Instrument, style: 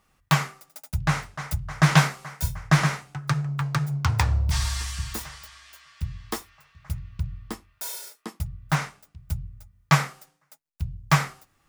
drum kit, funk